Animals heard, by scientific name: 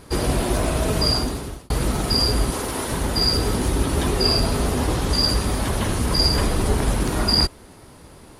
Acheta domesticus